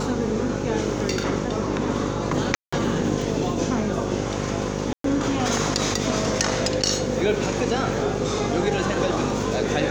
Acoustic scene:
restaurant